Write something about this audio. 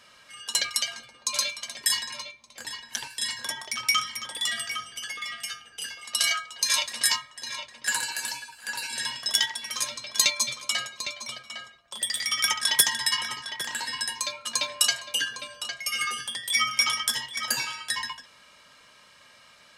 Recording of some glasses being hit. Recorded with a Zoomh1 and edited (eq, compression, delay) in Logic Pro.